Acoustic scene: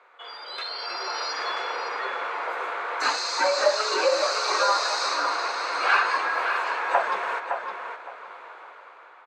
subway